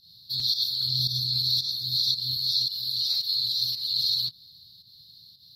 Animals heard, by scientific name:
Cyclochila australasiae